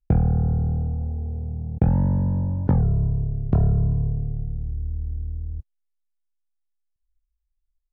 Transition Bass
I just made a quick little "Breaking Bad" inspired transition. Nothing fancy.
breaking, gaming, sound